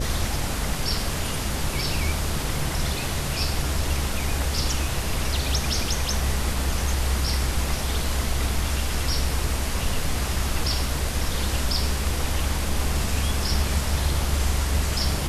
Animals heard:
Yellow Warbler